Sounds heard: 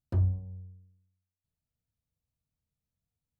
bowed string instrument, musical instrument, music